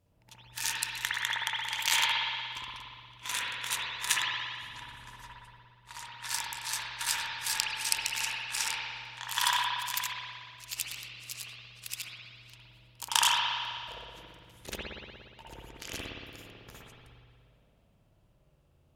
medicine bottle Handing
medicant, bottle, handing